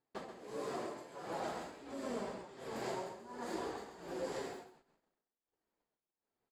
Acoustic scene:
crowded indoor